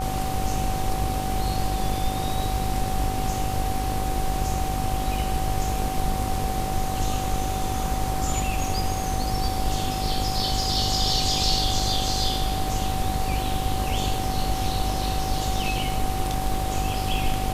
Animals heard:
Brown Creeper, Eastern Wood pewee, Ovenbird, Red-eyed Vireo